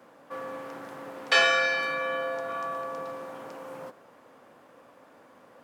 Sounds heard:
church bell, bell